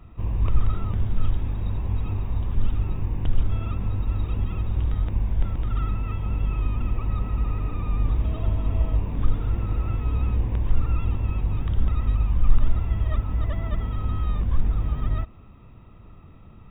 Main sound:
mosquito